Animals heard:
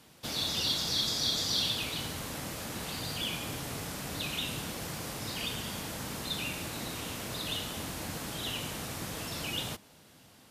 Ovenbird, Red-eyed Vireo